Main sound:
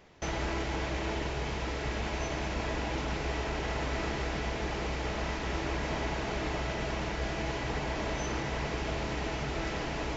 fan